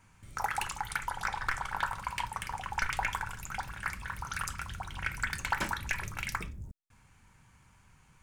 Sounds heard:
sink (filling or washing), water tap and faucet, domestic sounds and home sounds